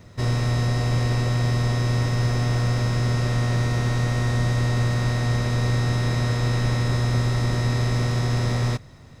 metro subway Montreal electric hum with fluorescent light buzz
hum, light, fluorescent, buzz, metro, Montreal, electric, subway